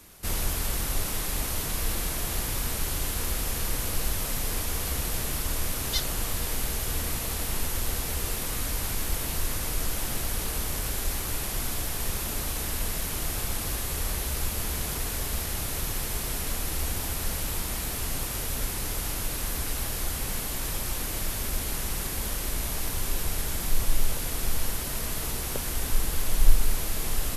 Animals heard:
Hawaii Amakihi